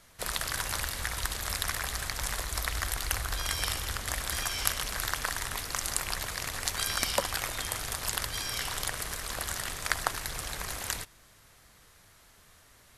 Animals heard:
Blue Jay, Wood Thrush